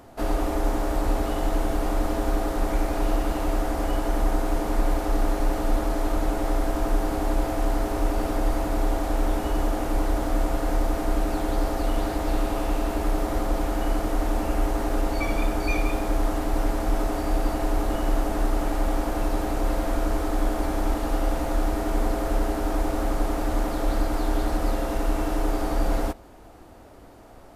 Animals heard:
Blue Jay, Common Yellowthroat